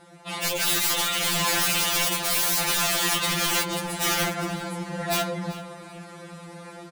Navigace vysilackou
Navigating a crane with a walkie talkie
crane, navigation, talkie, walkie